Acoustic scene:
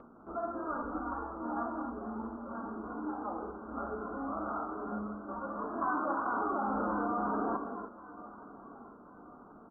crowded indoor